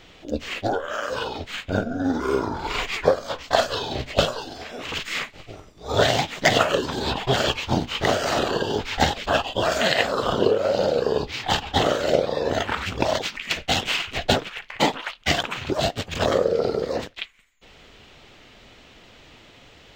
werewolf attack 2
The terrible attack of a giant werewolf, really scary and insane, monstrous voice. This is a effect I created for my horror short film Fera Mara.